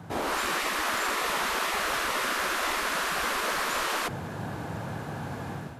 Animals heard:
American Crow, Black-capped Chickadee